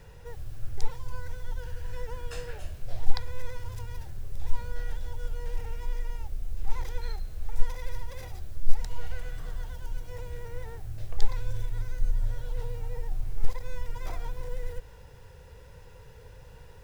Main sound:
mosquito